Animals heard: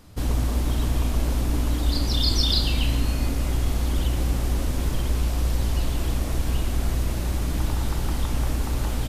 Eastern Wood pewee, Hermit Thrush, Red-eyed Vireo